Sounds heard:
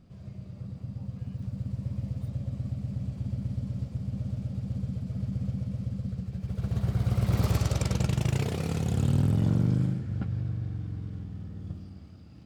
male speech and man speaking, idling, motorcycle, accelerating and revving and vroom, speech, human voice, engine, motor vehicle (road), vehicle